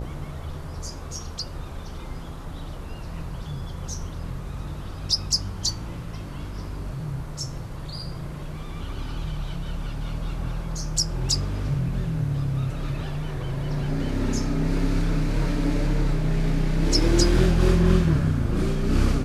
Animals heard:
Rufous-capped Warbler, Tropical Kingbird